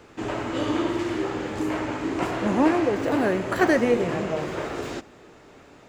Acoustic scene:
subway station